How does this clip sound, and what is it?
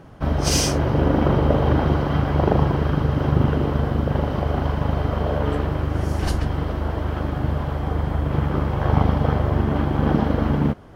helicopter se23 3df 30-12-07
police helicopter hovering over forest hill recorded from the loft dead above my house, it hovered off else where slowly, strange as no sirens or cars whizzing or \search light.
helicopter, london, forest, hill, flight